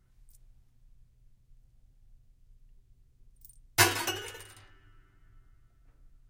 thumbtack strike on muted piano strings
thumbtack strike on piano strings
metal, piano, tack